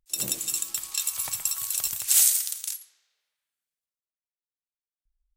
Coins spill recorded with Zoom H5. Suitable for mobile games